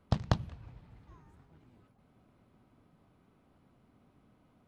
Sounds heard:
fireworks, explosion